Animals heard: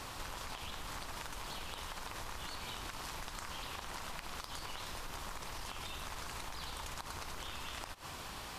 Red-eyed Vireo